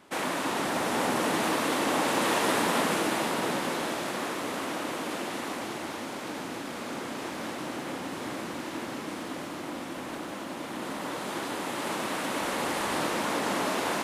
4meter from seashore
h4n X/Y
sea, wind